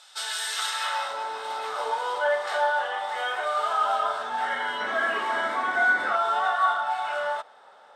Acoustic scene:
crowded indoor